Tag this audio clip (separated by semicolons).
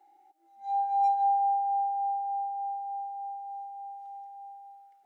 rim; wineglass; finger